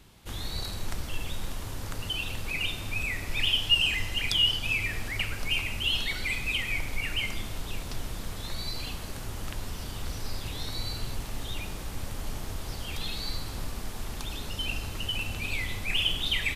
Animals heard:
Common Yellowthroat, Hermit Thrush, Red-eyed Vireo, Rose-breasted Grosbeak